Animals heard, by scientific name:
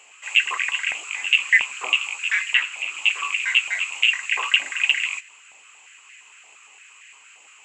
Boana bischoffi, Boana faber, Leptodactylus latrans, Sphaenorhynchus surdus